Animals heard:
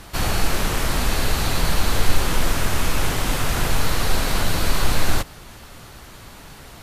Dark-eyed Junco